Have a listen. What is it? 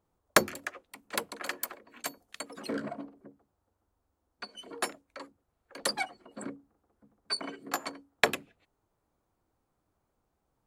Barn Door Lock and Latch Fiddling
Opening and closing a hinging latch and removing associated padlock on a barn door
latch, lock